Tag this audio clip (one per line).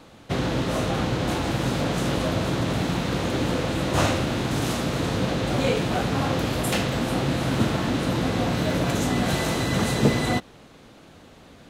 Interior
MRT
Busman
Announcements
Taiwan
AT825
DR680